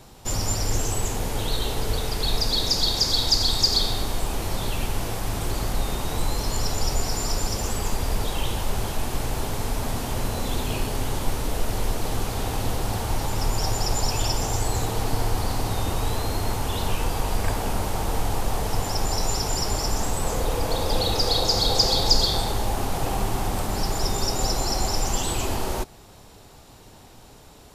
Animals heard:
Blackburnian Warbler, Eastern Wood pewee, Ovenbird, Red-eyed Vireo